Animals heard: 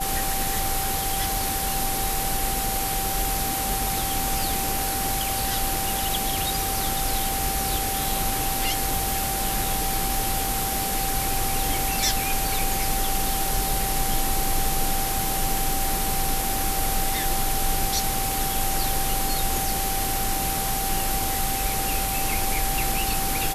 Hawaii Amakihi, Red-billed Leiothrix